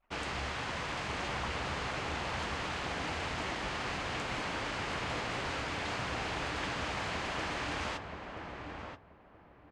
RAIN STREET 5-22-2013
Moderately heavy late night rainstorm recorded 22 May 2013 outside my house in Beaverton, Oregon. Character is general background rain on distant pavement and in trees, with a few close-up dripping and flowing sounds near the mic.
Recorded with Canon T4i DSLR & PolarPro stereo mic. Track stripped out with Quicktime Pro.